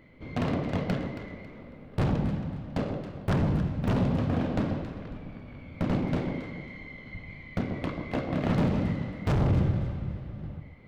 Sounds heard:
fireworks, explosion